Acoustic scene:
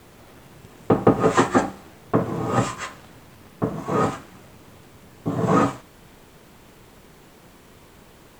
kitchen